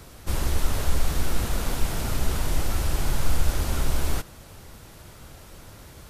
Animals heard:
American Crow